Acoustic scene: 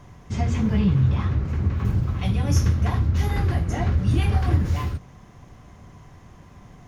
bus